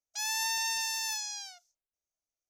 Squeaky Toy, high pitched, squeze, squeak, squeal, in, long-001
A rubber dog toy chicken being slowly squeazed to let out a long shrill squeal